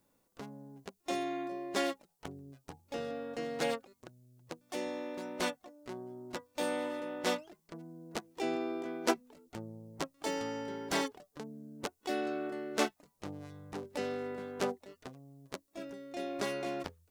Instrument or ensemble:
acoustic guitar